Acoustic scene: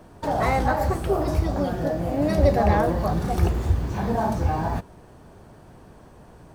restaurant